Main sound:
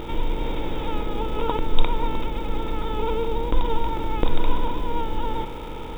mosquito